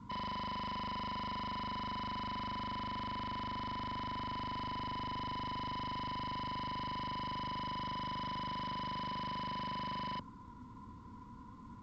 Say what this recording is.
This signal was not from Space. No, it came from our planet and seemed to be directed by a extremely powerful transmitter. It seemed as the beam was directed at the Cyclades.The sender position was somewhere on the Yucatan peninsula, but the exact place was never found.